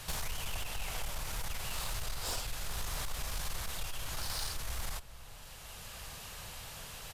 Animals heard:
Red-eyed Vireo, Scarlet Tanager